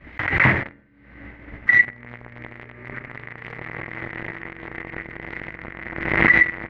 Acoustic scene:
kitchen